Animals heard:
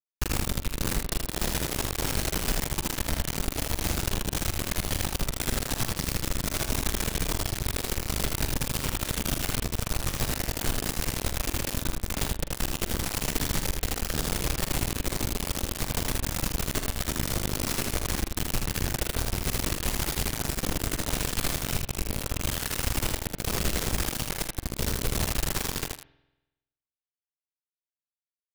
Black-throated Green Warbler, Scarlet Tanager